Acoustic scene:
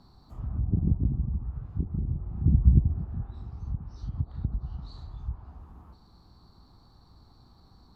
residential area